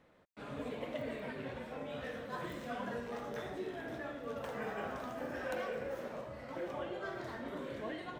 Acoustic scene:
restaurant